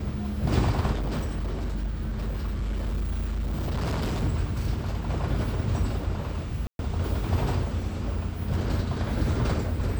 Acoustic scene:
bus